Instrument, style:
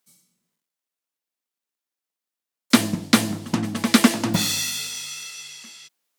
drum kit, hiphop